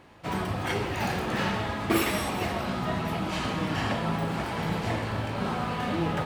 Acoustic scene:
restaurant